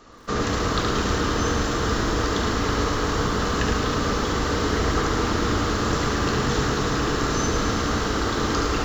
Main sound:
pump